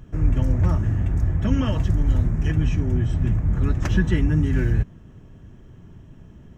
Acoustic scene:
car